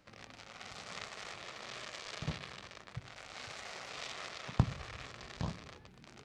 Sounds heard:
fireworks, explosion